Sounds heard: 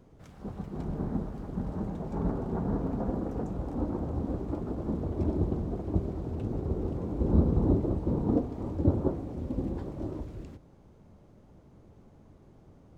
thunder, thunderstorm